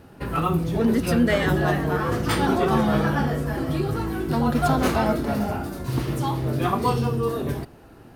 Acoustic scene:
crowded indoor